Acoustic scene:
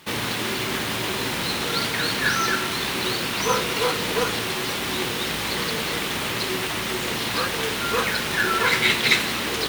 park